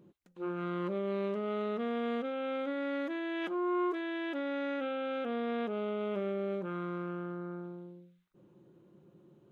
Part of the Good-sounds dataset of monophonic instrumental sounds.
instrument::sax_alto
note::F
good-sounds-id::6841
mode::natural minor